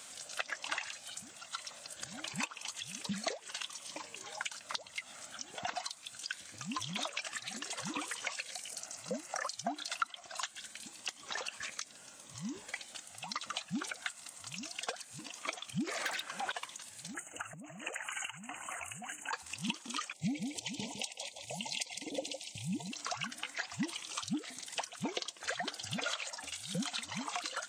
ELEMENTS WATER 02 Phasin-bubbles
Sound created for the Earth+Wind+Fire+Water contest
recordings of some water bubbles running smoothly
varying pitch and time, equalisation, panning and presence to each one
a bandpass filter was used fo the entire group
Then gently phased for add that liquid deepness feeling.
Small amount of delay and a touch of reverb.
Planned as a score sequence, is an ttempt to recreate
an immersion in a liquid world (like the Earth ; )
bubbles, underwater, liquid, fx, water, immersion